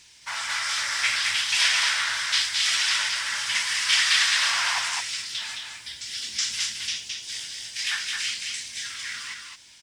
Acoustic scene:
restroom